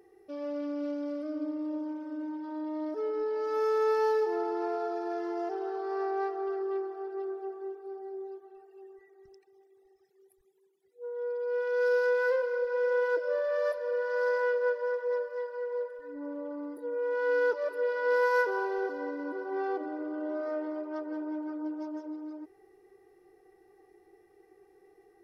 I play a short atmospheric 'echoey' melody on the flute. It has a dreamy mystical vibe.